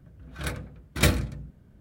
Metal gate thud sound effect I made for a video game I developed.
Close, Door, Gate, Metal, Thud, Unlock